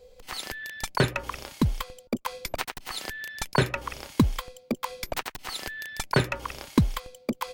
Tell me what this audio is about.
slow metal
loop, minimal, harsh, percussion, beat, techno, industrial